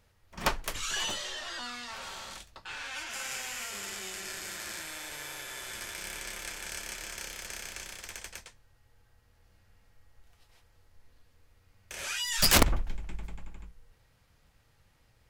creaky wooden door and handle no clock-middle
Recordings of the epic creaking sounds from my office door. Great effects here for classic horror or just foley for an old house.
This is a old-fashioned six-panel wooden door with a metal handle (not a knob). I installed it in about 2008 or so, and have never oiled the hinge, so it's got a pretty wicked creak now in 2013.
For this recording, I eliminated the clock sound and reduced the mic gain a little, but the door thumps still clip.